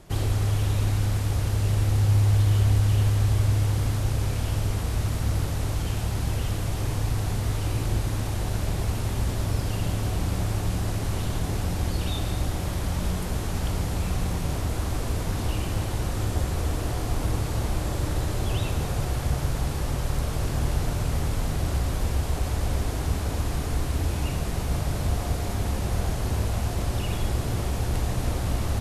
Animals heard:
Red-eyed Vireo